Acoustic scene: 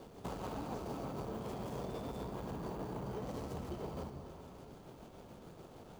subway station